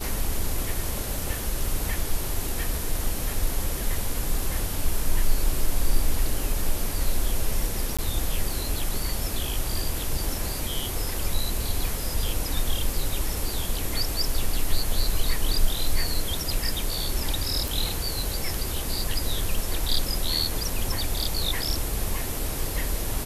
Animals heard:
Erckel's Francolin, Eurasian Skylark